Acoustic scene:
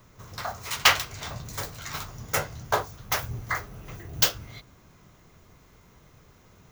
elevator